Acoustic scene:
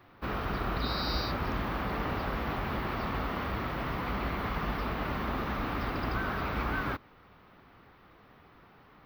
park